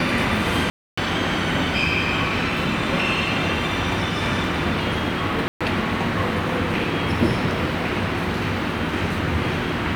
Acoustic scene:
subway station